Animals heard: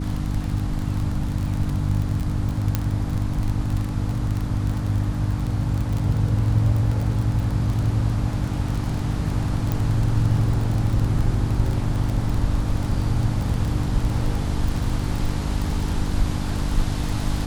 unidentified bird